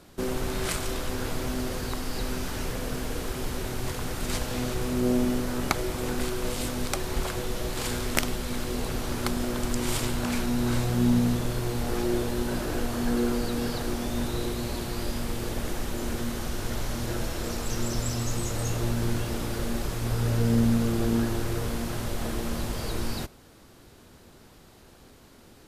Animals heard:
Black-throated Blue Warbler, Blackburnian Warbler, Winter Wren